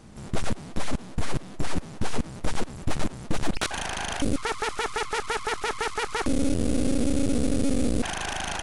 To be played loud to your granny when she has just dozed off in her rocking chair.
bleep, electro, glitch, loud, noise, pain, percussion, processed, radio, scratch